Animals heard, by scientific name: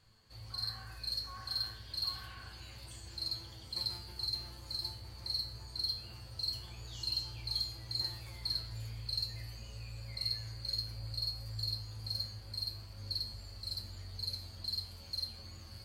Gryllus campestris